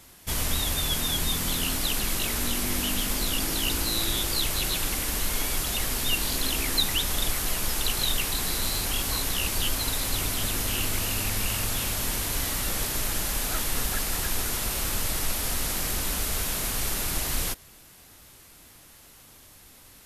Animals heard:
Eurasian Skylark